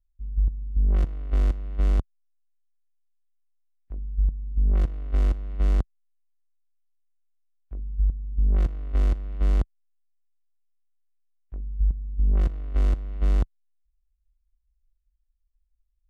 aisha 09 24 10 126bpm bass bursts A
This is a synthesized bass loop I made using Ableton Live.